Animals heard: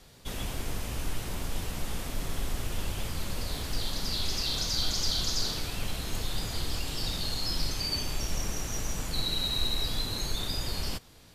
Ovenbird, Red-eyed Vireo, Winter Wren